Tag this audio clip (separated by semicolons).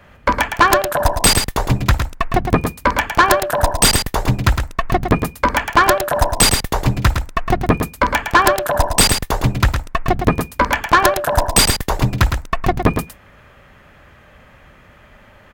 beat; industrial; harsh; techno; percussion; minimal; loop